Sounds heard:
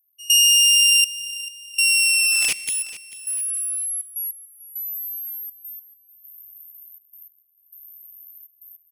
screech